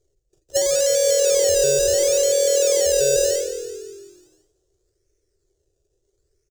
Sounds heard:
wind instrument and woodwind instrument, musical instrument, music